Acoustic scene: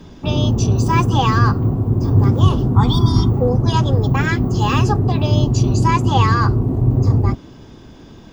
car